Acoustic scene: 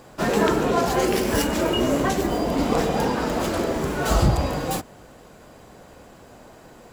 crowded indoor